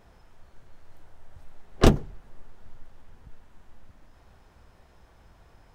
closing car door
close the door of a car, recorded from outside of the vehicle